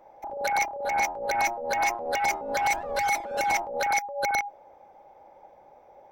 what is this
Messing around with a simulation of a modular synth making weird electronic noises for a few minutes. Great for chopping up into ~250ms segments to use as sci-fi UI noises.